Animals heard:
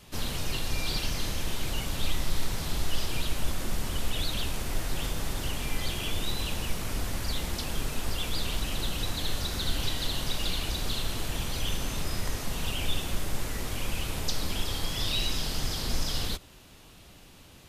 Black-throated Green Warbler, Eastern Chipmunk, Eastern Wood pewee, Ovenbird, Red-eyed Vireo, Wood Thrush